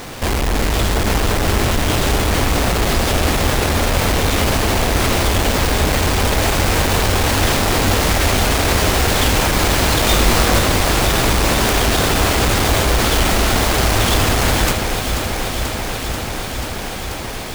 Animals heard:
Red-eyed Vireo